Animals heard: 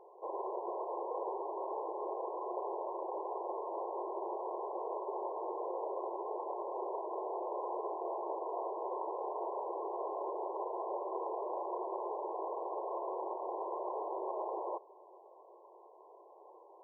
American Crow, Black-throated Blue Warbler, Ovenbird, Red-eyed Vireo